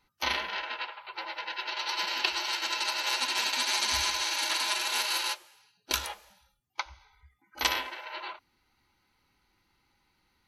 Coin spin
Coins spinning on table
152, ching, Coin, dime, flip, GARCIA, Money, MUS, nickle, Penny, quarter, SAC, spin